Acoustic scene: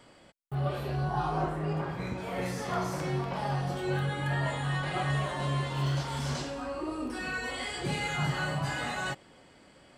cafe